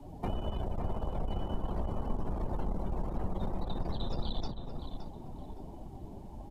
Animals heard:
Ovenbird, Red-breasted Nuthatch